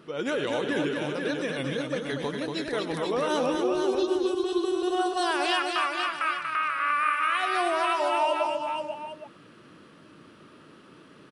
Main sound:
laughter